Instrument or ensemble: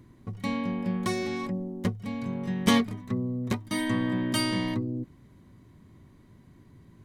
acoustic guitar